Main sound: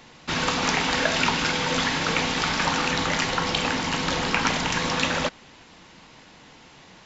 pump